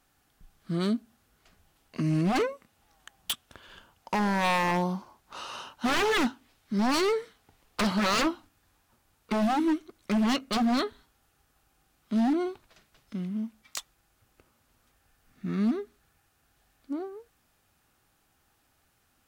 voice of user AS092866